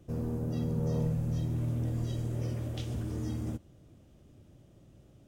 garden heighborhood two cars
neigborhood atmo summer - birds close - cessna passing in distance - some voices far away -2cars
leaving and comming duration 1:45 min
AB, Austria, cars, field-recording, nature, neighbors